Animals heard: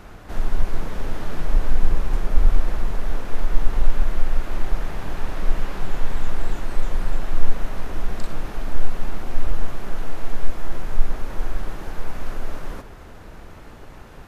Blackburnian Warbler